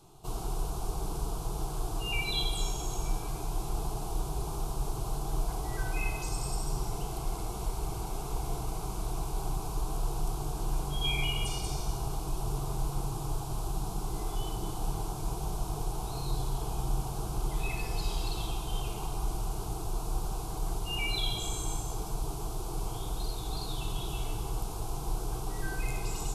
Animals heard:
Veery, Wood Thrush